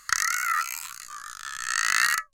Indonesian instrument spinning from distant to close and distant again. It was recorded in a studio with a matched pair of Newman KM 184 set up and in an A-B pattern in a reflection filter.
instrument, close, erratic, movement, indonesia, up, soft, stereo, spinning, loud